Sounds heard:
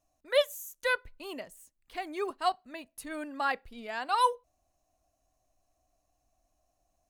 female speech and woman speaking, yell, speech, human voice, shout